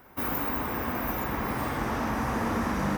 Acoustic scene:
street